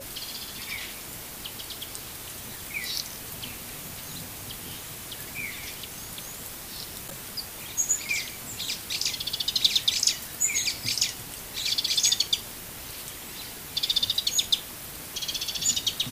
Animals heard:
Mariqua Sunbird, Red-rumped Swallow